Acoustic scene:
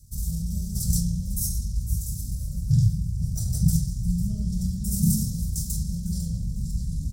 restaurant